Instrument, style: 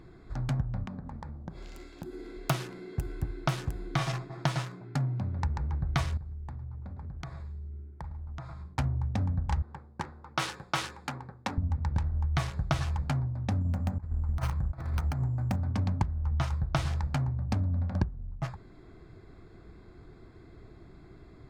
drum kit, rock